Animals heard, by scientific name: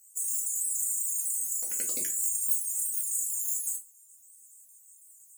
Pholidoptera griseoaptera